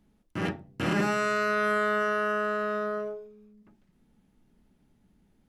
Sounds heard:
bowed string instrument, musical instrument, music